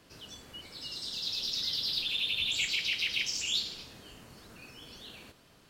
Ambiance in a forest in France, Gers.wind in the trees, many birds, distant streams.Recorded A/B with 2 cardioid microphones schoeps cmc6 through SQN4S mixer on a Fostex PD4.